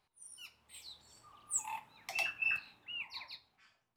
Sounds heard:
bird, wild animals, animal